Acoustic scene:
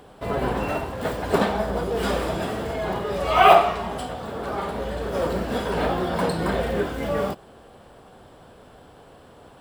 crowded indoor